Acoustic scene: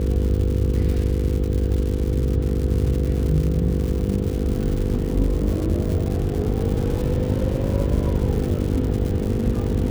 bus